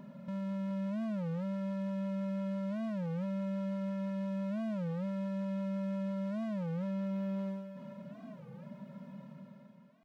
Fantasy G Low Long
Part of my sampled Casio VL-Tone VL-1 collectionfantasy preset in low G long hold. Classic electronica of the Human League 'Dare' era
casio, human, synth, vintage, vl-1